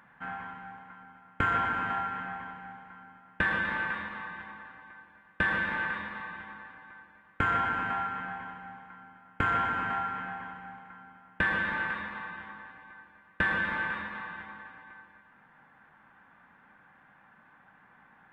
Click "Buy album" and put "0" as the price.
chase, ambience, horror, loud, hammer